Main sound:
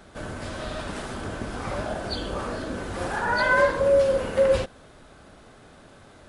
cat meow